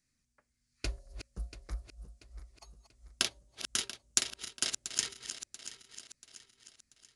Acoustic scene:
kitchen